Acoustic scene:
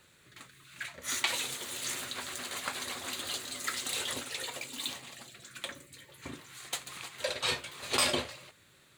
kitchen